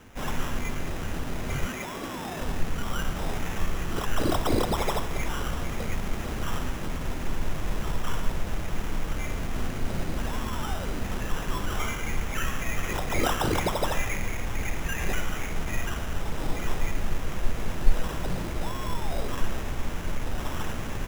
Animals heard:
Eastern Wood pewee, Mourning Warbler, Red-eyed Vireo, Rose-breasted Grosbeak